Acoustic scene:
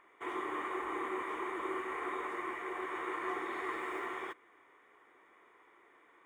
car